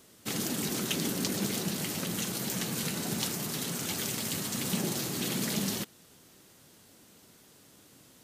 Thunder lighting creeking door and rain splashing recorded on an iphone 4